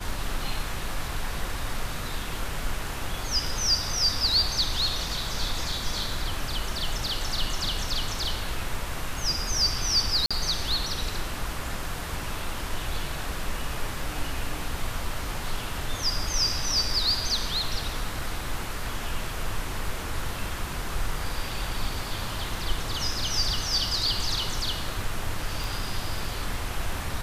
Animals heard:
American Robin, Black-throated Green Warbler, Eastern Wood pewee, Louisiana Waterthrush, Ovenbird, Red-eyed Vireo